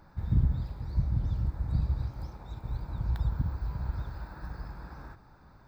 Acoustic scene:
park